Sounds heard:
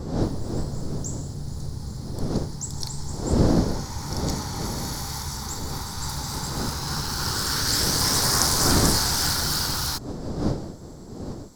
bicycle, vehicle